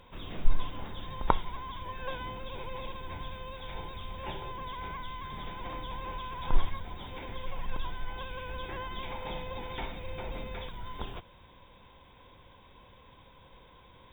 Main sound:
mosquito